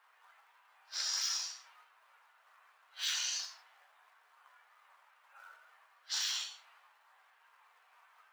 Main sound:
sneeze